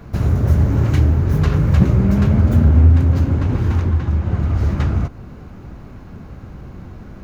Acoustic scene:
bus